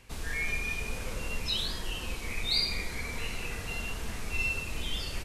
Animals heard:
Iiwi, Red-billed Leiothrix